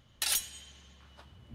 Sword Slice 13
Thirteenth recording of sword in large enclosed space slicing through body or against another metal weapon.
sword, slash, sword-slash, movie, slice, foley